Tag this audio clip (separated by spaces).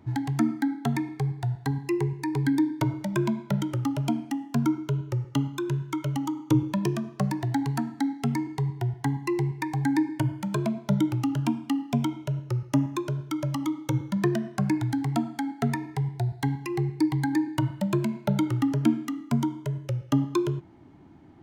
space drizzling nature jungle mysterious weather rain music intresting